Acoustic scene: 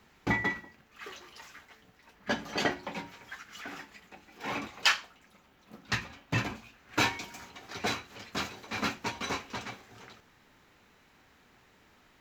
kitchen